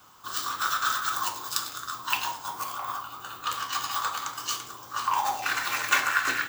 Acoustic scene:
restroom